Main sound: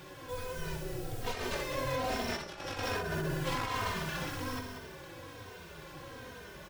mosquito